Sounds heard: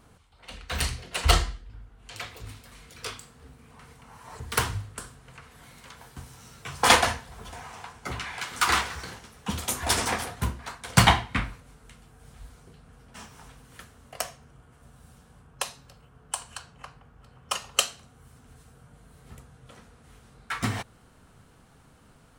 door open close, footsteps, keychain, light switch, vacuum cleaner